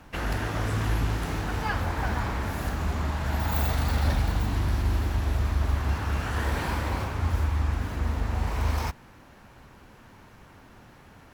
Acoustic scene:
street